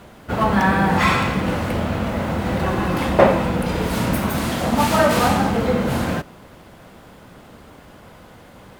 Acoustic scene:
restaurant